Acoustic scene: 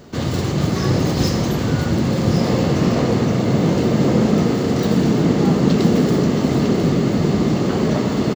subway